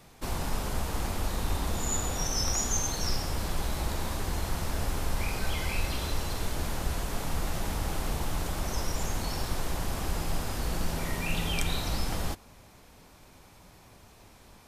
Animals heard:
Black-throated Green Warbler, Brown Creeper, Swainson's Thrush, Winter Wren